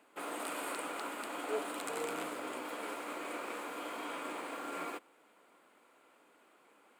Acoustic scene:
subway